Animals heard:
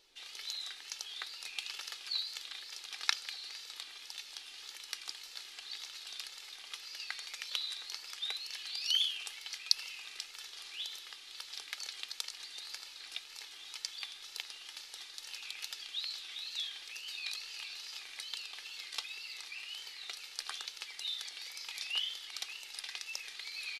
Apapane, Iiwi, Red-billed Leiothrix, Warbling White-eye